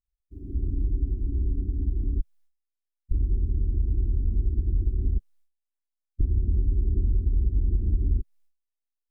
Anger Progression
Anger in a truck progressing.